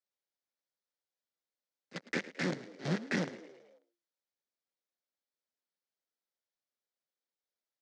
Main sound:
throat clearing